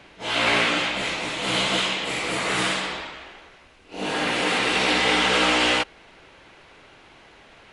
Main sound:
power drill